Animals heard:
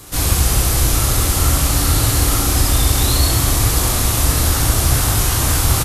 American Crow